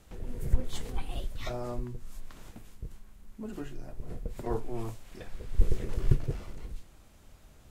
FX Blocks Topple 03
With an assist from my daughter, a toppling tower of wooden blocks.
fall, wooden, wood, topple, blocks